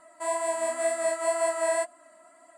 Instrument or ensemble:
harmonica-hohner-super